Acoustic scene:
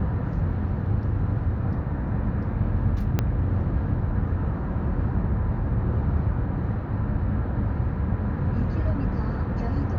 car